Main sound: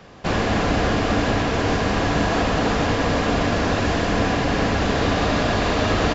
fan